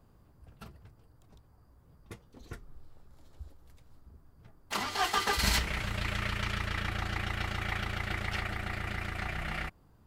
an old diesel Car starts, slow approach an stop
Recorded by Sennheiser MKH416 on Zoom F8